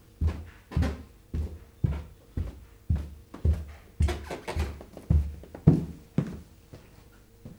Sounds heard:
walk and footsteps